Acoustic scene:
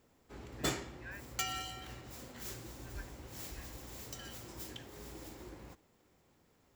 restaurant